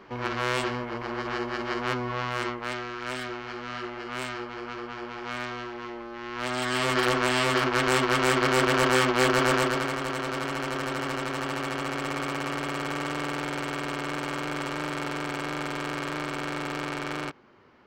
interference is a interesting phenomenon. I blow a bass tone and add my own voice, First I adjust my voice to same wavelength as the instrument, then I change my voice linearily, and you can follow how you get a 3rd tone, which is either a+b or a-b.
frequency, interference, sound